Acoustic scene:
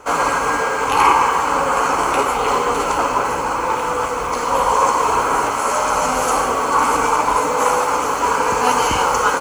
subway station